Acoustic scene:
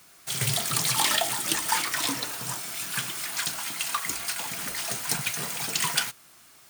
kitchen